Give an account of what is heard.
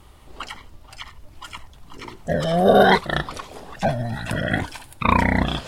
Pig Chewing And Grunting 01
Some pigs eating and then grunting.
animal, chomp, crunch, munching, pigs, swine